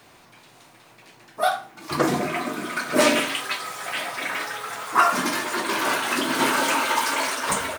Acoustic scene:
restroom